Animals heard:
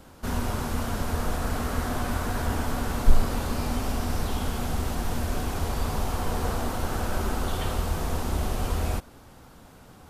Blue-headed Vireo, Northern Parula, Red-winged Blackbird